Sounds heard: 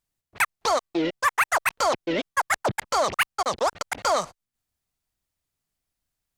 scratching (performance technique), musical instrument, music